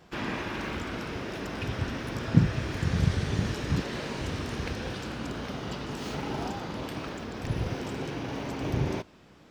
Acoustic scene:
street